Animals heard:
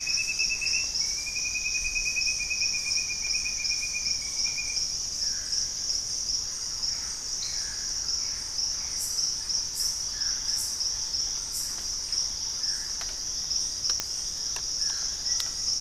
Black-faced Antthrush, Gray Antbird, Plain-winged Antshrike, Purple-throated Fruitcrow, Thrush-like Wren